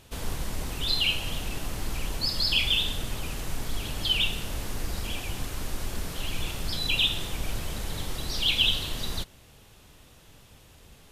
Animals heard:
Ovenbird, Red-eyed Vireo